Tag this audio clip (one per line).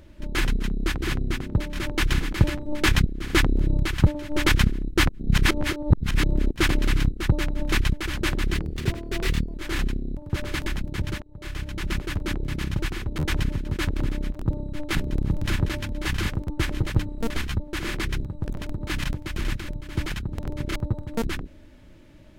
weird
noise
glitch